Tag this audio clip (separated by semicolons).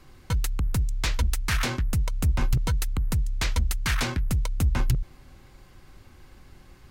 101bpm; beat; boss; cheap; distortion; drum; drum-loop; drums; engineering; eq10; equalizer; loop; machine; md2; Monday; mxr; operator; percussion-loop; PO-12; pocket; rhythm; teenage